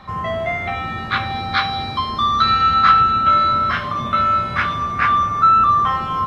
Ice Cream Man
An Ice Cream Truck driving through the neighborhood with it's music playing to attract the attention of children.